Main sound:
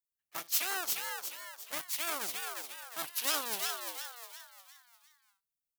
sneeze